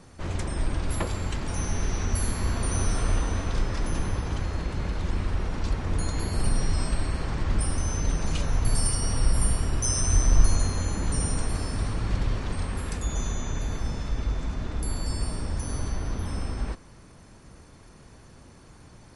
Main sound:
bell